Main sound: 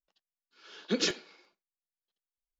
sneeze